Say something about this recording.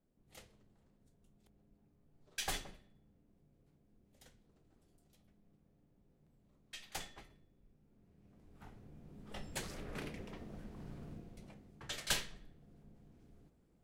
Heavy steel door opening and closing
H4, shut, door, doors, zoom